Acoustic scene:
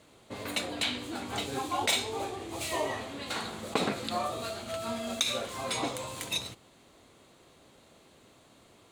restaurant